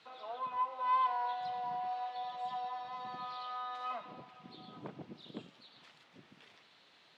Canto 4 rezo Mohaidin
sings the muezzin from the Minaret of the mosque
islam, call-to-prayer, arab, muslim, mosque, muezzin, morocco, prayer